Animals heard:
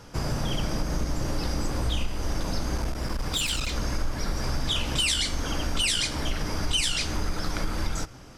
Boat-billed Flycatcher